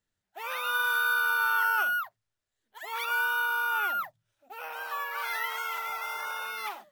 A group of people shouting with great fear.